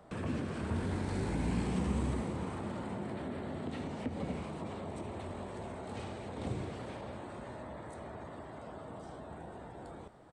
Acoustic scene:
residential area